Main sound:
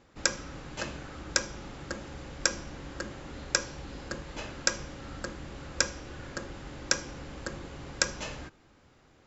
valve